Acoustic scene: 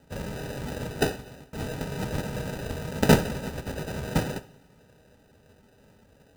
restroom